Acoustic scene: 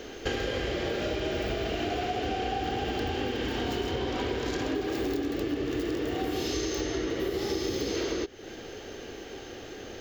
subway station